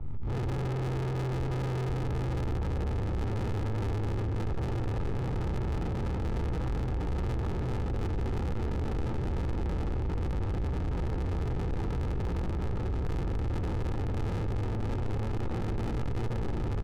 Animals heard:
Red-winged Blackbird, unidentified bird